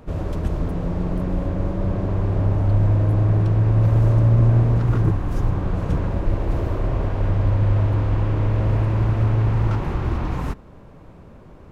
peugot 206 car interior changing gears inside tunnel
Recorded with a Sony PCM-D50 from the inside of a peugot 206 on a dry sunny day.
Driving through the Piet-hein tunnel in Amsterdam.
Changing gears and stuff.
changing, car, interior, 206, tunnel, inside, peugot, gears